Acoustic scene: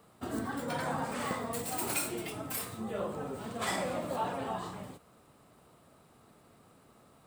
restaurant